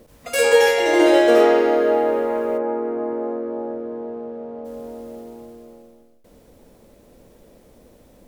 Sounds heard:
harp, musical instrument, music